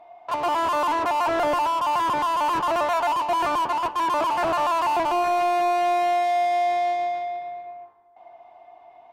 Sounds produced tapping with my finger nail on the strings of an electric guitar, with lots of distortion applied. Recording was done with an Edirol UA25 audio interface. This set of samples are tagged 'anger' because you can only produce this furious sound after sending a nearly new microphone by post to someone in France, then learning that the parcel was stolen somewhere, and that you've lost 200 Euros. As it happened to me!
(Ok, I'll write it in Spanish for the sake of Google: Esta serie de sonidos llevan la etiqueta 'ira' porque uno los produce cuando mandas un microfono por correo a Francia, roban el paquete por el camino y te das cuenta de que Correos no indemniza por el robo y has perdido 200 Euros. Como me ha pasado a mi)
guitar, strings